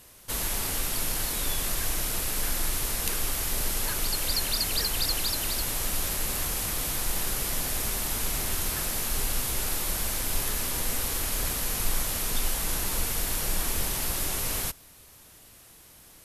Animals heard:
Hawaii Amakihi